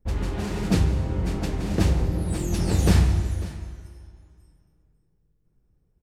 Jingle Lose 00
A dark and serious orchestral jingle lose sound to be used in fantasy games. Useful for when a character is dead, an achievement has failed or other not-so-pleasant events.
death, epic, fail, fantasy, game, gamedev, gamedeveloping, gaming, indiedev, indiegamedev, jingle, lose, lost, sfx, video-game, videogames